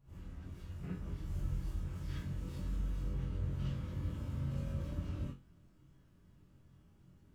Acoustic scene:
bus